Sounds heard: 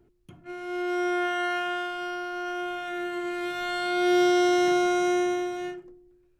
bowed string instrument, musical instrument, music